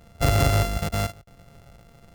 robotic transform 4
Robotic transforming sfx for motion, tranformation scenes in your logo video or movie.
sound, motion, sci-fi, glitch, space, abstract, transformer, droid, trailer, spaceship, futuristic, mechanical, construct, transformation, machine, robotic, android, sfx, cyber, wobble, grain, robot, granular